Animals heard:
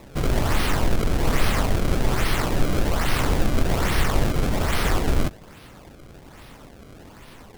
Black-throated Green Warbler